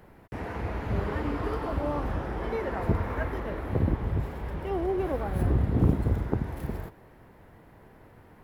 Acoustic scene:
street